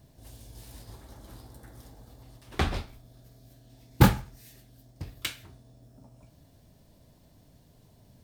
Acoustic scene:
kitchen